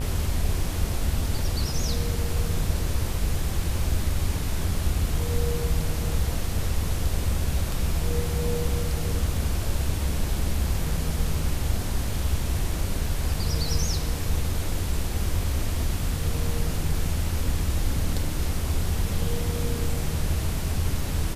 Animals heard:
Magnolia Warbler